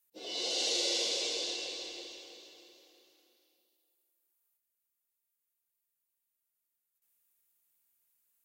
Orchestral Cymbals 1
Just made crashes sound more like an orchestral assembly with mixing crashes and reverb. Its all free enjoy.
FREE